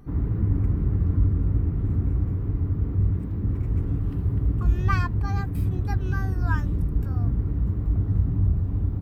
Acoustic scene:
car